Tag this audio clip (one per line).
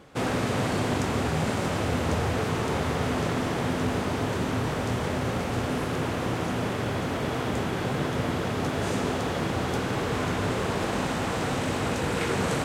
monte
ambience